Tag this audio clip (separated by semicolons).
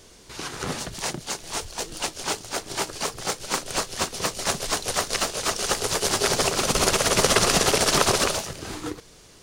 packing-peanuts; peanuts; shaking; box; styrofoam-peanuts